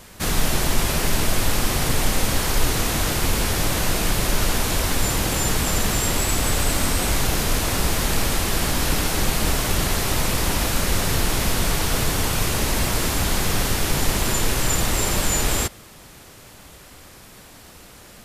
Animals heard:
Golden-crowned Kinglet